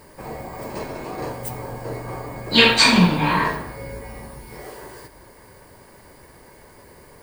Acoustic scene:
elevator